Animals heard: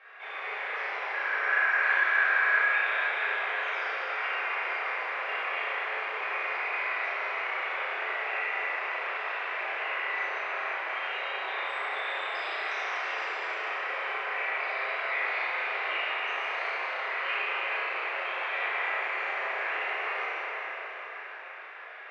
Gray Catbird, Song Sparrow, unidentified bird